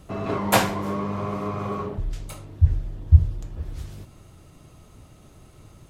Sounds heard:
coffee machine, footsteps